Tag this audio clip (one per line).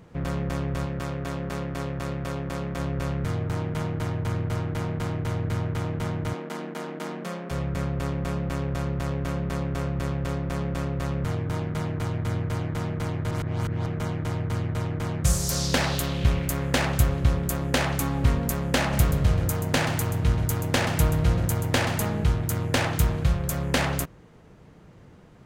130-bpm
ambient
atmosphere
bird
dance
drum-loop
electro
electronic
groovy
improvised
loop
loopable
music
percussion-loop
pipe
rhythmic
sad
synth
woman